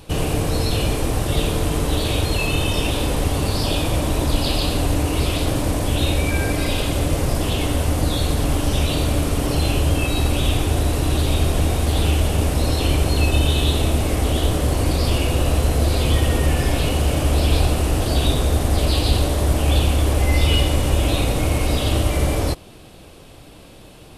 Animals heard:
Red-eyed Vireo, Wood Thrush